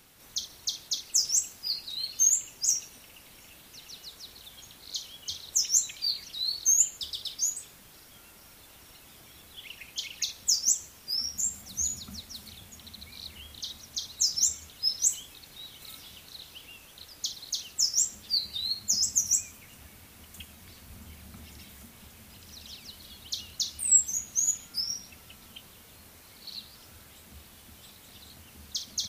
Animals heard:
Amethyst Sunbird